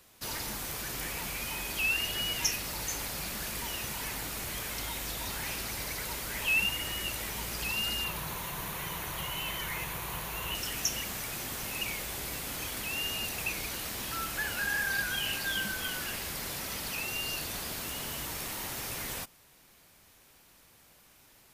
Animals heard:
Blue-naped Mousebird